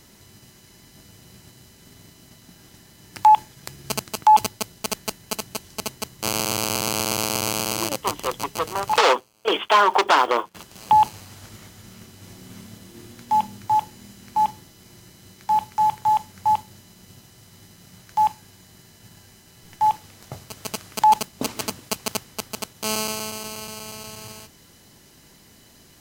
teclas e interferencia celular
grabación de un celular, sus teclas e interferencia. recording a phone, your keys and interference.
keys, celular, interferencia, cellphone, teclas